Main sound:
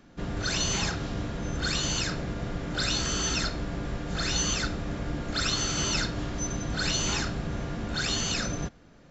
slide rail